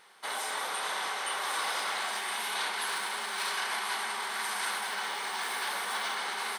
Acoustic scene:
subway